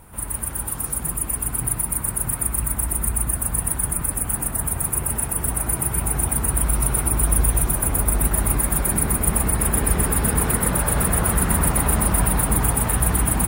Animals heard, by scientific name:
Tettigonia viridissima